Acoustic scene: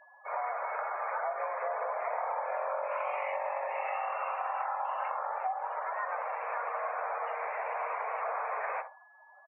street